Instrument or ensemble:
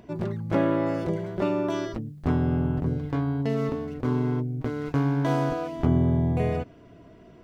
acoustic guitar